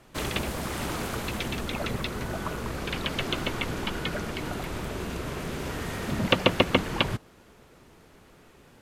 Pirate Ship at Bay
It wasn't great quality2. It didn't have stereo effects3. It was quite short (only 10 seconds of actual audio)Despite this, it was a great sample and I knew I could fix it up a bit. A higher quality, longer, and fully loopable remix using only a few components of the original. Enjoy, comment and rate!